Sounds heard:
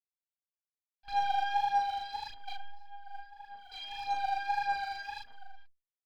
wind instrument and woodwind instrument, musical instrument, music